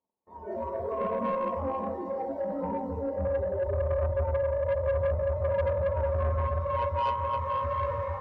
sound loop from a satellite recording of Jupiter…